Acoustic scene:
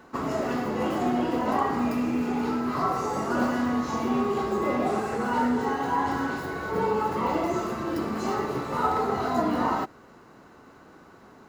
subway station